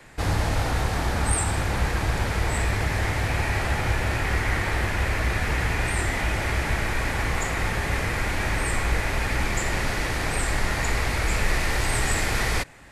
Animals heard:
unidentified bird